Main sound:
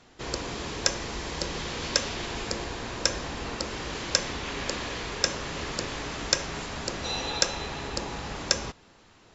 valve